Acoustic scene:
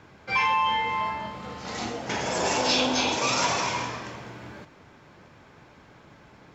elevator